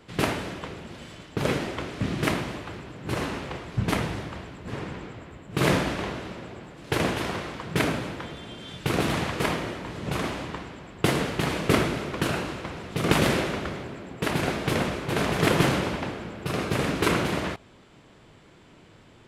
ITs a sample of people celebrating Diwali but bursting crackers, but it can get away as a GunShot sound....Recorded using a Zoom H4N.